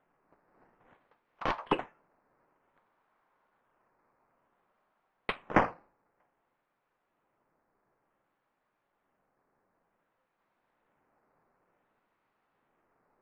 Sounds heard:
door open close